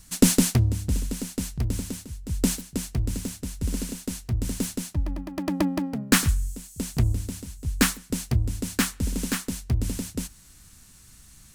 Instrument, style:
drum kit, latin